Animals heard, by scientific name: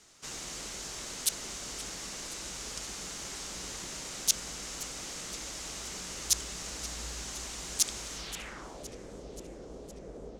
Yersinella raymondii